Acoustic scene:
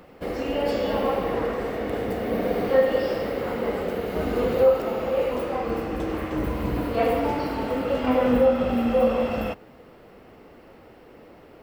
subway station